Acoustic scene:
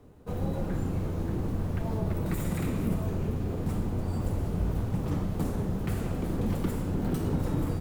subway station